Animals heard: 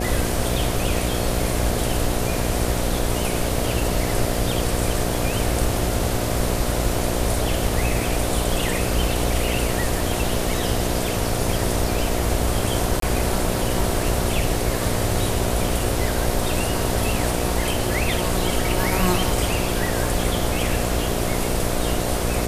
Black-headed Grosbeak